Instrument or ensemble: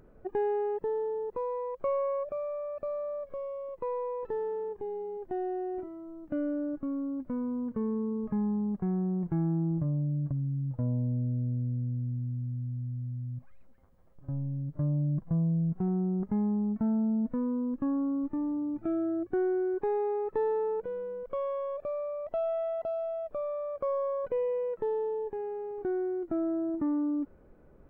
electric guitar